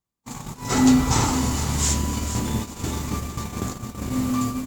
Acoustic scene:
elevator